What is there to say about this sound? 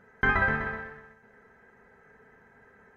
I made these sounds in the freeware midi composing studio nanostudio you should try nanostudio and i used ocenaudio for additional editing also freeware
bootup, clicks, startup, click, intro, sound, bleep, application, intros, effect, sfx, desktop, event, game, blip